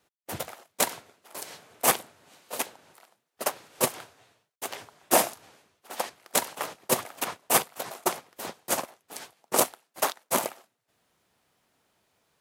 FX Footsteps Gravel01
walk, walking, step, footstep, steps, footsteps, foot, foley, shoe, feet